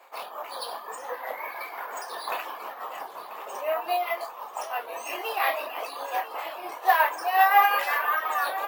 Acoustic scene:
residential area